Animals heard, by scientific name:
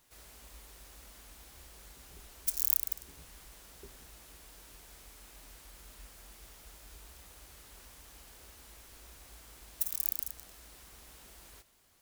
Omocestus petraeus